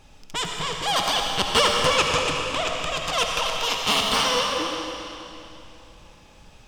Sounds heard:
squeak